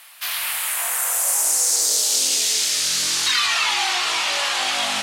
PGG Sync made in Serum